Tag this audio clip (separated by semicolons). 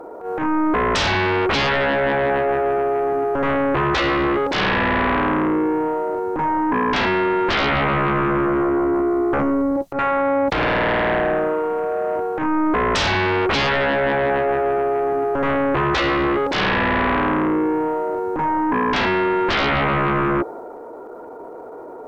lo-fi; sample; loops; melody; loop; Epiano; piano